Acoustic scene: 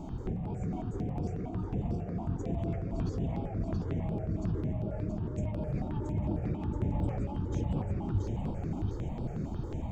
subway